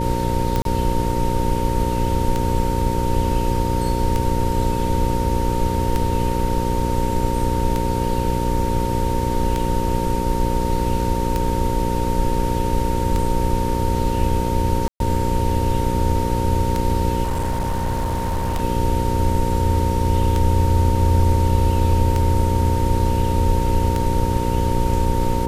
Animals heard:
Hermit Thrush, Ovenbird, Red-eyed Vireo